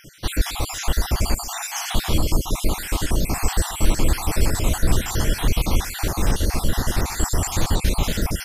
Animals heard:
Black-capped Chickadee